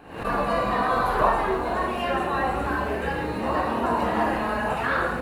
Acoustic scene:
cafe